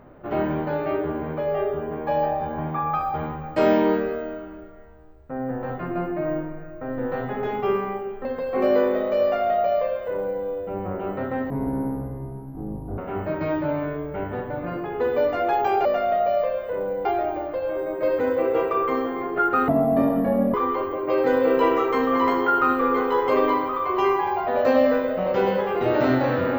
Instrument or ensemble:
solo piano